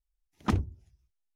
cerrando puerta de carro / closing car door
cerrando puerta de camioneta Ford Ranger 2020
grabado con Xiaomi redmi 6 y Rec Forge II
closing door of Ford Ranger 2020 truck
recorded with Xiaomi redmi 6 and Rec Forge